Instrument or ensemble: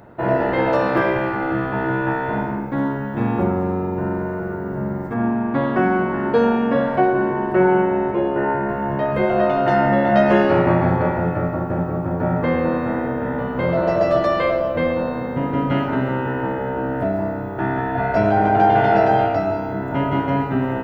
solo piano